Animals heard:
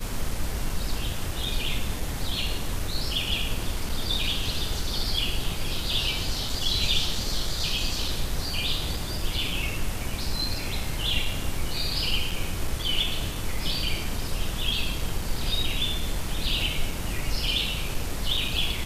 Ovenbird, Red-eyed Vireo